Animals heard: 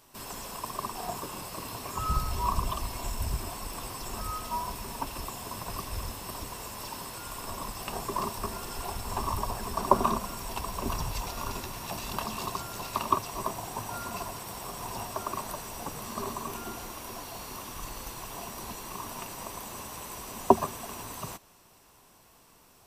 Tropical Boubou